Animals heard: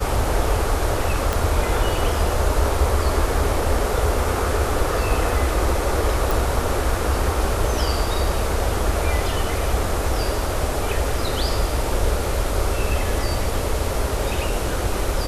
Wood Thrush, unidentified bird